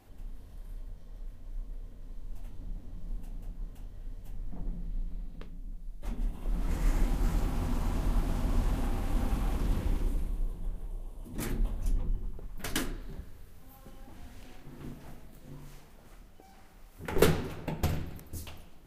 Recorded at Staatstheater Kassel (Germany) with Edirol digital recorder.